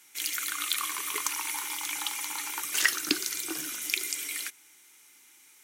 water run into cupped hands from bathroom tap
bathroom, cupped, from, hands, into, run, tap, water